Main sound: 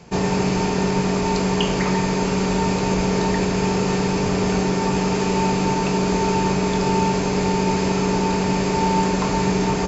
pump